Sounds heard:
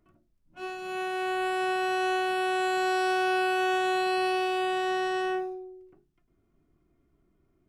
bowed string instrument, musical instrument, music